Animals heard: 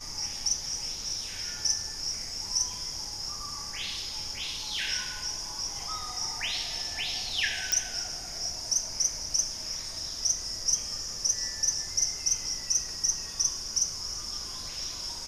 Black-capped Becard, Black-faced Antthrush, Dusky-capped Greenlet, Dusky-throated Antshrike, Gray Antbird, Screaming Piha, White-crested Spadebill, unidentified bird